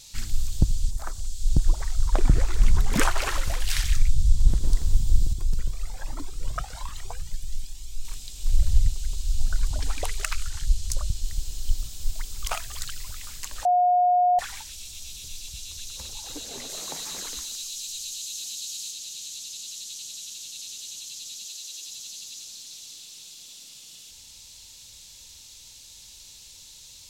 A soundscape of a canoeist, with birds and the typical later Summer insects
swelling. Recording made near a small Mid-western pond with my Zoom H4-N recorder and its built-in microphones.